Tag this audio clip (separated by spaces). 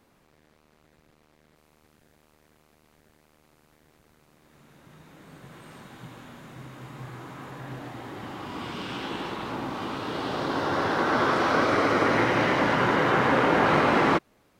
field-recording car transport